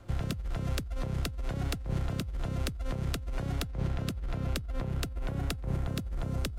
Hard style of looped sound for any arcade atmosphere; best fit in space invader, laser attack enjoy!
rhythmic, electro, arcade, beat, Laser, invader, space, game, loop, interesting, music, drum